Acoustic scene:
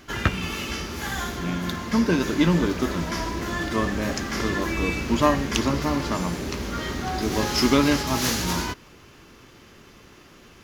restaurant